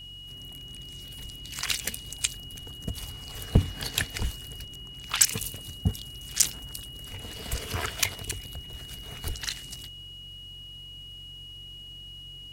Blood Gush and Squelch
Sounds of blood/flesh being squeezed, gushing and squelching. Created by squeezing watermelon innards.